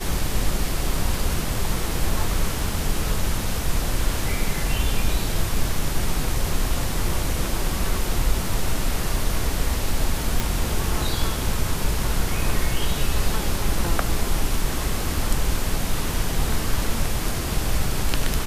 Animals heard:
Blue-headed Vireo, Swainson's Thrush